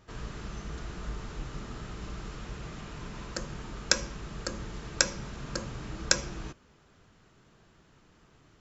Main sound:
valve